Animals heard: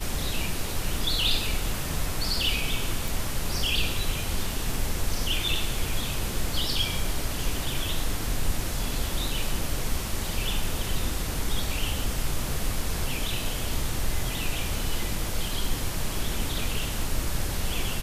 Red-eyed Vireo